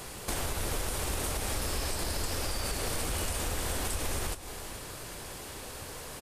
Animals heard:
Orange-crowned Warbler